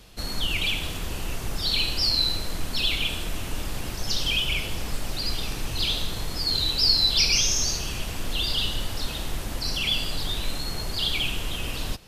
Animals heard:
Black-throated Blue Warbler, Eastern Wood pewee, Ovenbird, Red-eyed Vireo